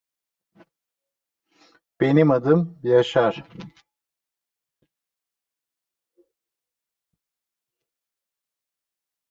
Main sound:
cough